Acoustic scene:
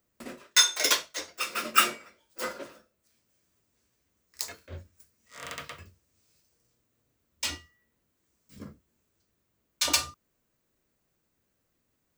kitchen